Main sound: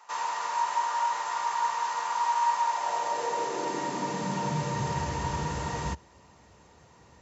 pump